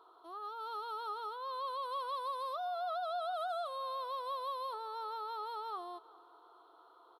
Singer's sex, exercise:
female, arpeggios